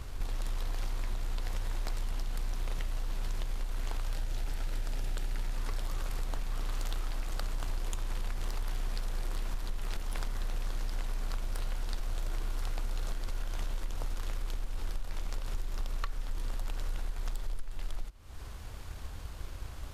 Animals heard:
American Crow